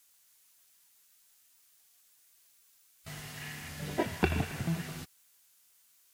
Electric-guitar improvisation on AbletonLive
THis is simple improvisation on my electric-guitar with AbletonLive, where I using sevethy-chords with syncope rythm and melodic solo part.
Key - Em.
Tempo - 117 bpm.
Abletonlive, beautiful, drums, improvisaition, loop, melodical, melodies, riff, song